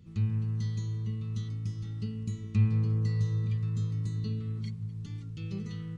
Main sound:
guitar